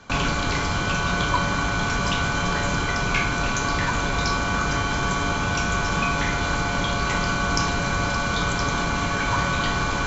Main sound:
pump